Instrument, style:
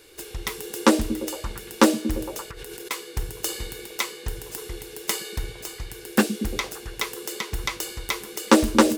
drum kit, latin